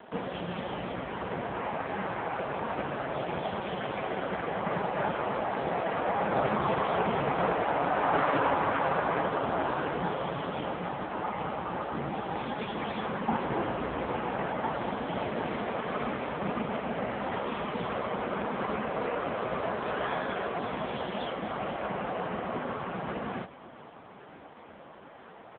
Early Morning at a downtown neighborhood Was a work day.